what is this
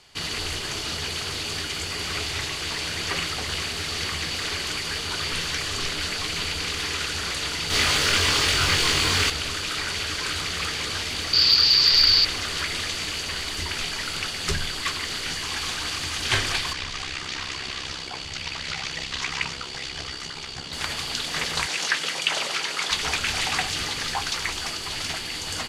a full shower with nice quality
shower, water